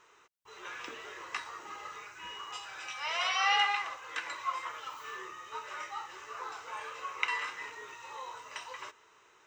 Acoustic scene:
restaurant